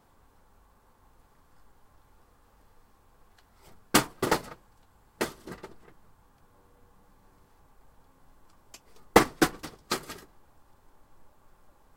raw recordings of a wooden crate falling and hitting asphalt